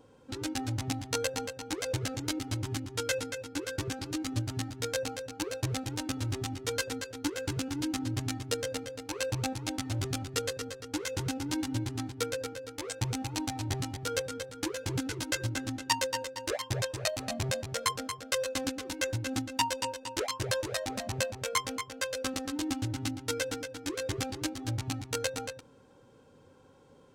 Someone Outside - Loop
A loop made in Native Instruments Kontakt. The library used is called Arpology by Sample Logic. BPM is 130 and I think the key is C.